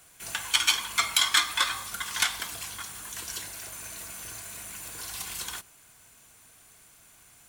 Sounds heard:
cutlery dishes, running water